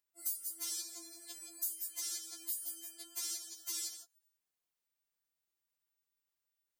Added a few layers of subtle vocals (my voice) and did some remastering.